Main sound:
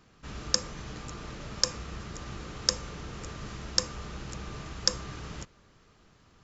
valve